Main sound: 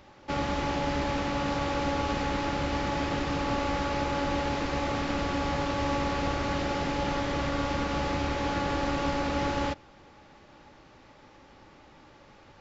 fan